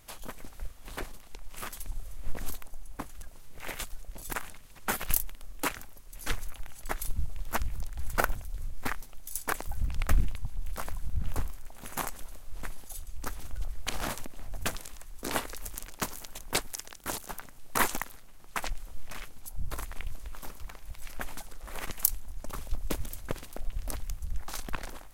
Walking on Rocks 02
This is a brief recording of hiking boots on small to medium loose rocks on a mountain fire road. May be good for a podcast as a background sound effect.
boots, Field-recording, hiking, Walking-on-rocks